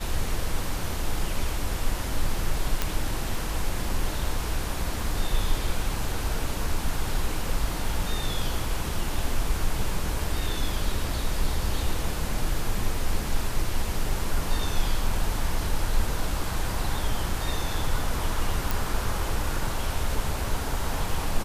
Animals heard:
Blue Jay, Ovenbird